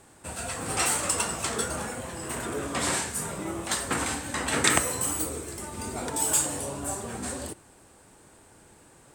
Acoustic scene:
restaurant